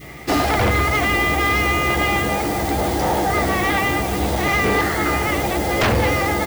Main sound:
mosquito